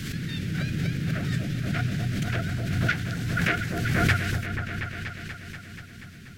Porth Oer sand squeaking underfoot
A field recording of sand squeaking underfoot at Porth Oer (Whistling Sands) beach on the Llyn peninsula North Wales. Zoom H2 front on-board mics.
sand, xy, field-recording, squeaking, walking, singing-sand, stereo, beach